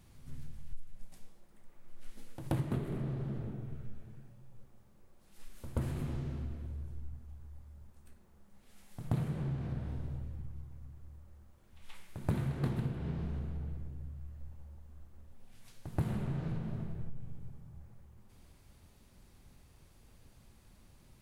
plastic garbage can kicks
Kicking a short garbage can with lid in stairwell, with a lid.
Recorded on a Zoom H4n, cleaned with iZoetopeRx.
field-recording, garbage-can, impact, kick, plastic, thud